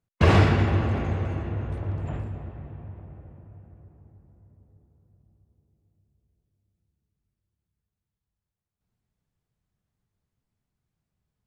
Metal impact
hitting metalplate in big hall
struck, enormous, hit, impact